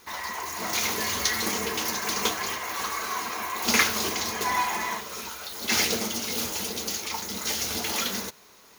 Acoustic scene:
kitchen